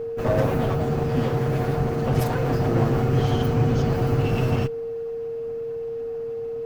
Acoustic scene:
subway